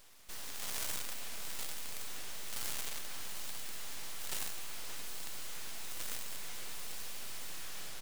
Foley effect with the purpose of simulating smoke
Foley, Effects, Smoke